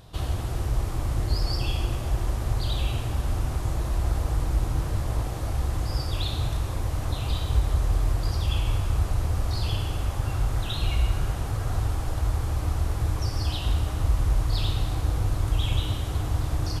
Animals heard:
Red-eyed Vireo